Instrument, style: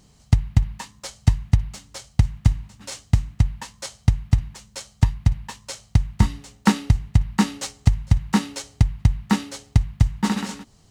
drum kit, latin